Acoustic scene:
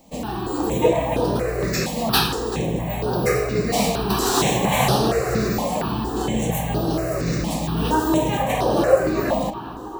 cafe